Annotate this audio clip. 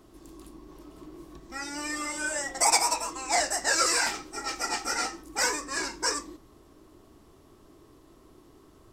This is a recording of one of those long toys that has something sliding around inside. When you turn the bar over the slider goes down and makes a weird squeaking sound. Mono.